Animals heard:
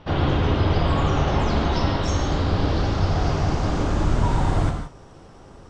Rufous-capped Warbler